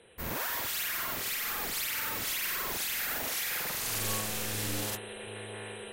wierd sound
a compilation of effects from this site merged together with effects added. noisy, nasty and quite cool
feedback, screech, noise, weird, loud, clash, smash, mess, alien